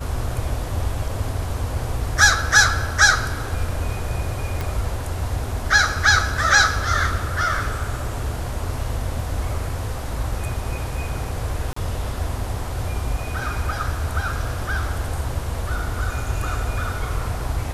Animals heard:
American Crow, Red-bellied Woodpecker, Tufted Titmouse